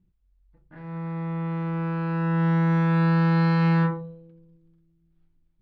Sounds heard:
bowed string instrument, musical instrument, music